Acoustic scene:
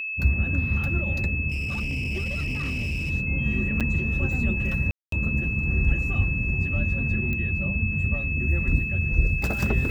car